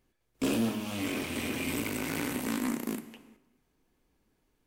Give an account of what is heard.
Vocalised farting noise #2. Recorded and processed on Audacity 1.3.12